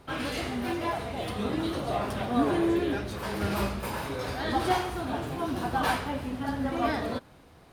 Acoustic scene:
restaurant